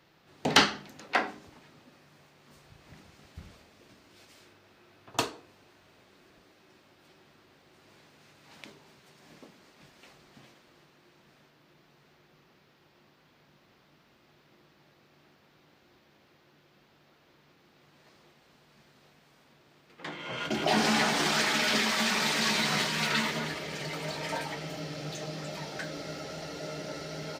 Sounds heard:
door open close, footsteps, light switch, toilet flushing